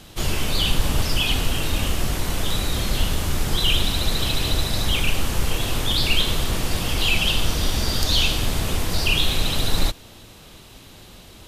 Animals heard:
Dark-eyed Junco, Ovenbird, Red-eyed Vireo